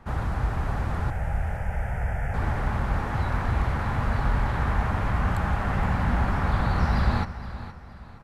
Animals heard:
Common Yellowthroat